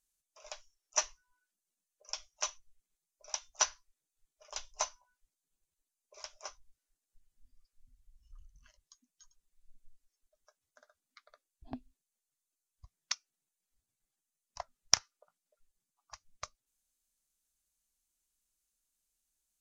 gun sounds cocking/safetry switch/handling
This is a collection of sounds, of me cocking the gun, clicking the safety off and on and to semi auto and full auto and gun handling sounds. enjoy!!!
cocking, safety, airsoft, gun, rifle, handling